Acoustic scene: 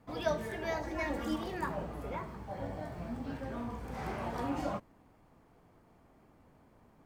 restaurant